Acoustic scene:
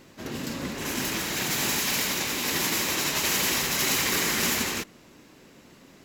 crowded indoor